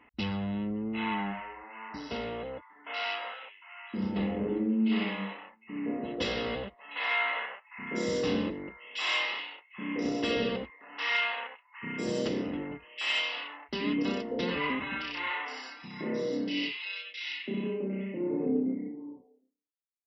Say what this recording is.
mangled guitars 1
Guitar tracked thru multiple fx recorded in logic 8 with a sm 57
distorted, guitars, mangled, processed, strange